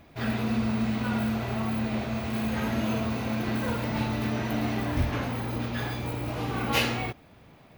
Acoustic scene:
cafe